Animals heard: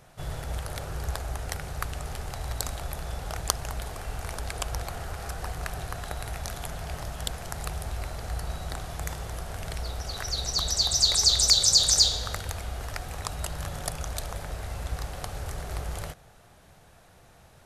Black-capped Chickadee, Ovenbird